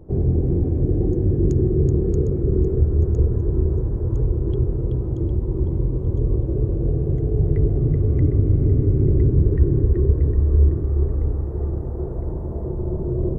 subwat out
Fx_Soundscapes from manipulating samples(recording with my Zoom H2)
fx, lfe